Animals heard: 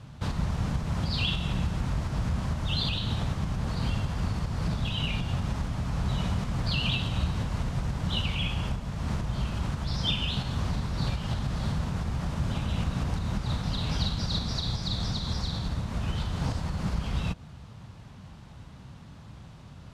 Ovenbird, Red-eyed Vireo